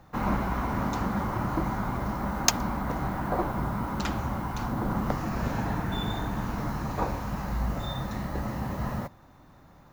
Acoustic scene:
residential area